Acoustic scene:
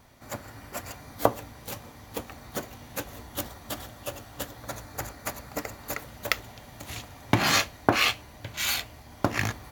kitchen